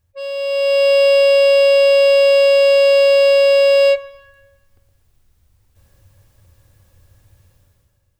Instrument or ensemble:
accordion